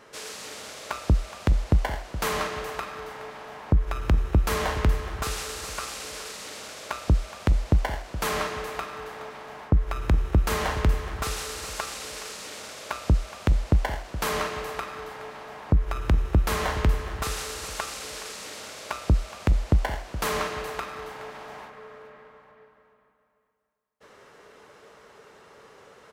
80 bpm doom-industrial groove
background, electronic, industrial, music, rock, score